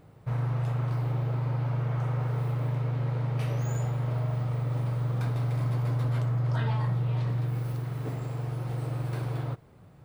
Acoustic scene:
elevator